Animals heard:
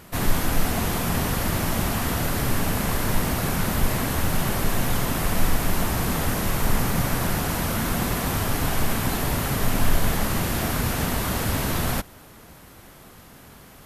Gray-crowned Rosy-Finch